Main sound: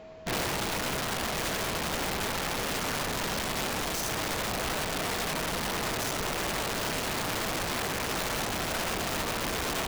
fan